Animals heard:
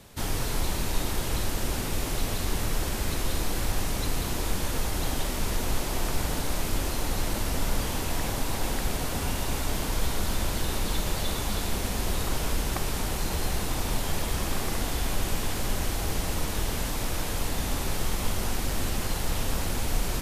Ovenbird